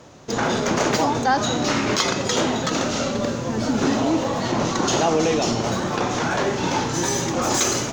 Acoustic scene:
crowded indoor